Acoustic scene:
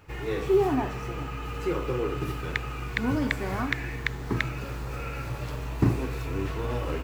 restaurant